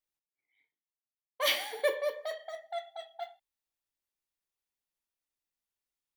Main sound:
laughter